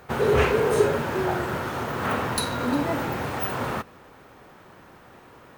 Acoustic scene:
residential area